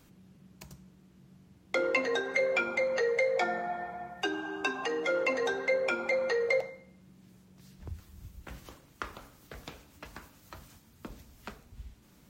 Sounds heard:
footsteps, keyboard typing, microwave, phone ringing